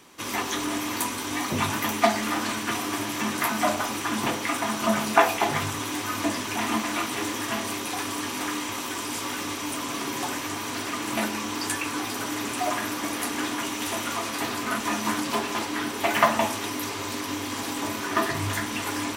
A broken flush in a Bathroom
date: 2009, 24th Dec.
time: 09:00 PM
place: indoor, my house (Palermo, Italy)
description: continuous and constant sound of a broken flush in my house
indoor, bathroom, broken-flush, flush